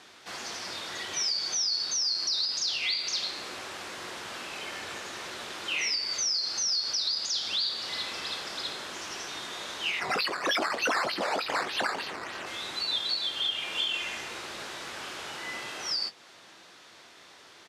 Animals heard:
Black-capped Chickadee, Louisiana Waterthrush, Ovenbird, Veery, Wood Thrush